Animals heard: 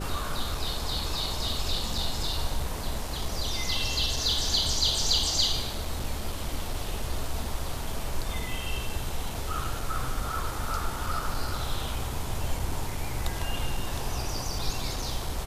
American Crow, Chestnut-sided Warbler, Mourning Warbler, Ovenbird, Wood Thrush